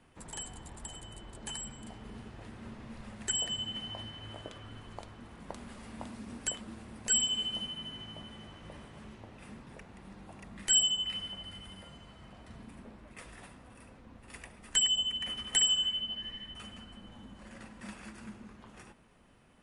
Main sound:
bicycle